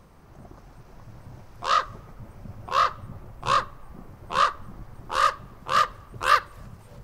Common Raven - Yellowstone National Park
a recording from the sound library of Yellowstone national park provided by the National Park Service
nature, raven, call, common-raven, bird, field-recording